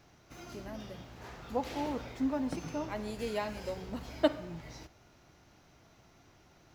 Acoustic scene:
restaurant